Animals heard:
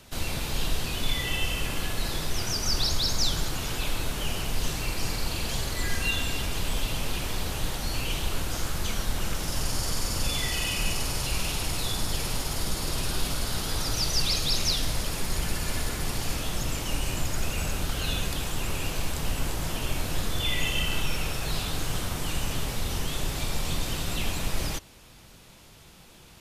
American Robin, Black-throated Green Warbler, Blackburnian Warbler, Blue-headed Vireo, Chestnut-sided Warbler, Ovenbird, Pine Warbler, Red Squirrel, Red-eyed Vireo, Wood Thrush